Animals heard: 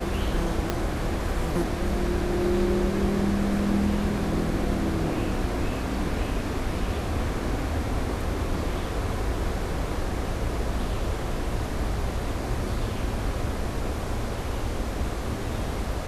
Great Crested Flycatcher